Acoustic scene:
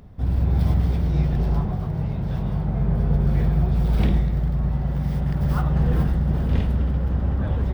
bus